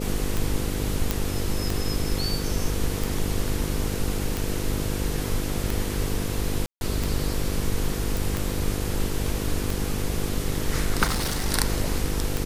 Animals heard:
Black-throated Blue Warbler, Black-throated Green Warbler